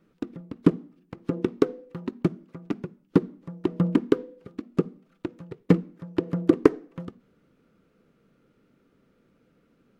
A small section of bongo playing, recorded in studio.